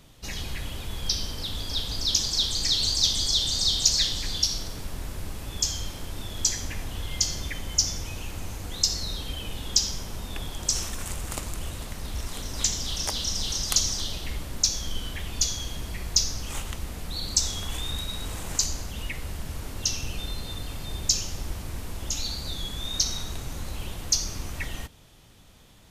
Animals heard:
Black-and-white Warbler, Blue Jay, Chestnut-sided Warbler, Eastern Chipmunk, Eastern Wood pewee, Hermit Thrush, Ovenbird